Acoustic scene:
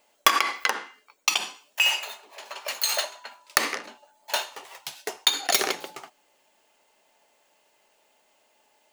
kitchen